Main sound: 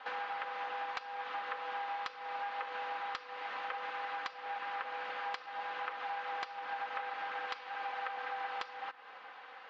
valve